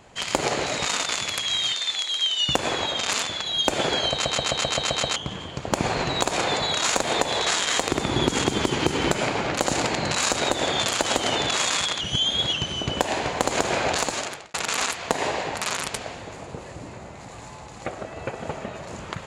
Here is a firework show sound effect. Recorded on July 4th 2020.
Enjoy!